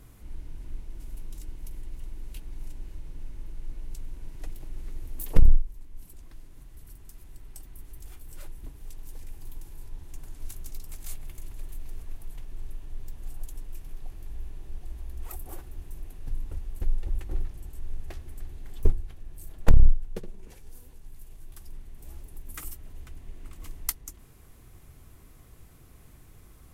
A recording of using the drive through ATM. Sorry for the distortion, perfect example of having the levels far too high.